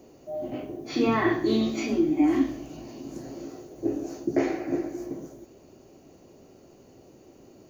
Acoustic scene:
elevator